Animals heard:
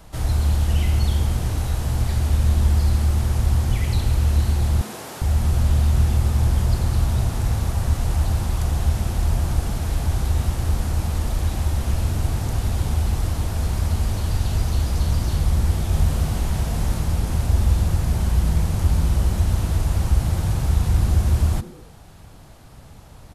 Gray Catbird